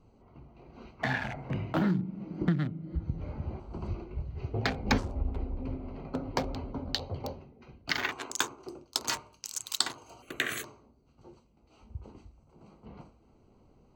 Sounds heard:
door open close, footsteps, keychain